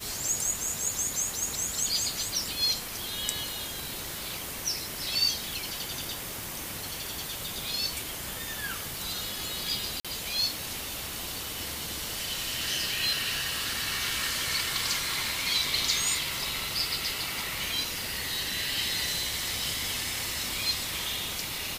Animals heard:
Gray-backed Camaroptera, Red-cheeked Cordonbleu